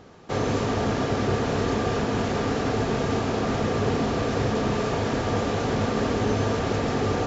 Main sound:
fan